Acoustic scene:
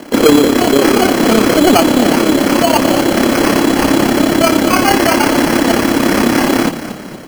crowded indoor